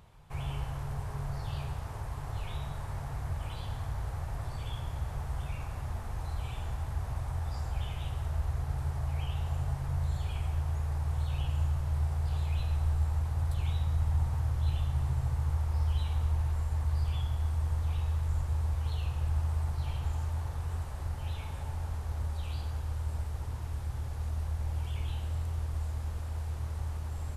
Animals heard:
Red-eyed Vireo